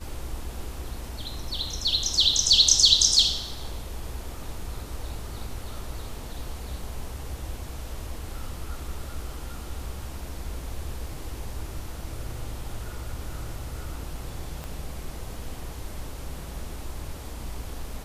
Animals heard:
American Crow, Ovenbird